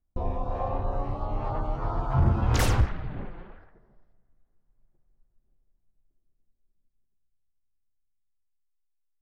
A laser shot I made for a project I'm working on with some charging at the beginning
Laser, Sci-Fi, alien, energy, pulse, shoot, shot, space